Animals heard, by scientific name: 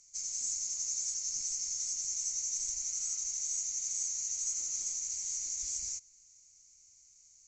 Cicadatra atra